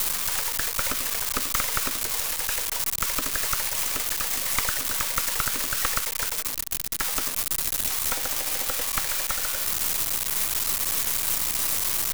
Keyboard Typing Sounds
Typing sounds from a LANE telecommunications 700 System keyboard. It uses ALPS SKCCBJ switches.
keyboard, keystroke, typing